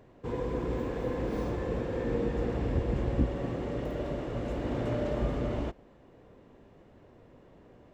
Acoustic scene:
subway